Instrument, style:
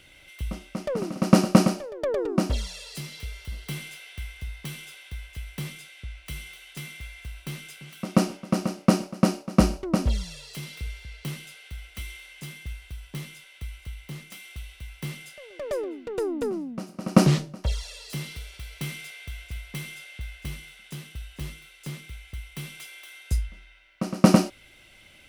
drum kit, latin